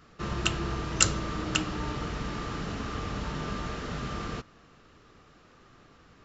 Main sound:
valve